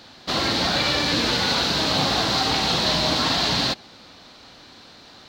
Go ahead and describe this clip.
West Towne Mall ambiance 1
talking, background-sound, field-recording, mall, americana, Wisconsin